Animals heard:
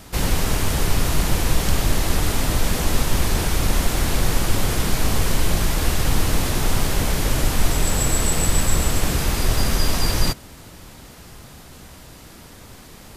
Blackpoll Warbler, Yellow-rumped Warbler